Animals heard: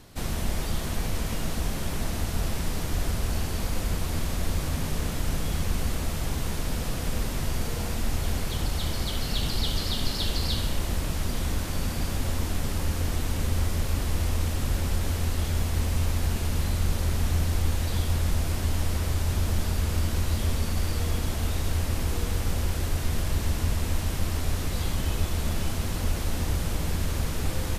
Black-throated Green Warbler, Hermit Thrush, Ovenbird, Yellow-bellied Flycatcher